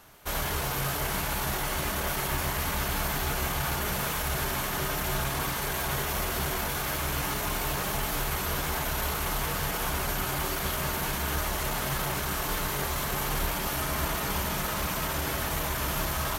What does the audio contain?
Foley, Street, Ventilation, Hum 02
Ambience, Background, Foley, Hum, Recording, Street, Vent